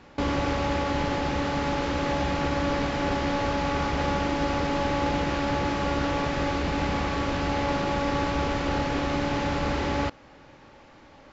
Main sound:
fan